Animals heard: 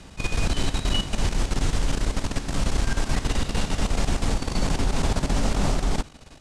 Hermit Thrush, Red-winged Blackbird